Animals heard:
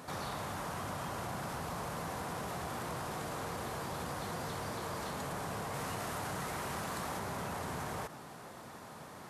Ovenbird